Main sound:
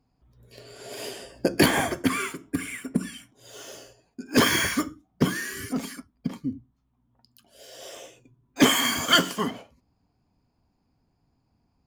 cough